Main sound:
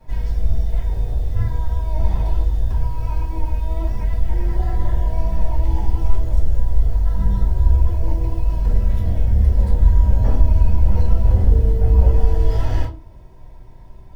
mosquito